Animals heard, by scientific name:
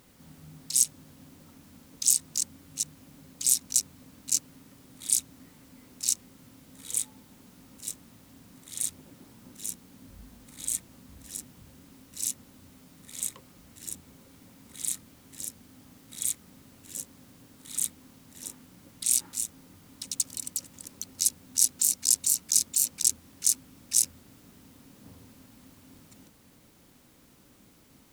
Chorthippus brunneus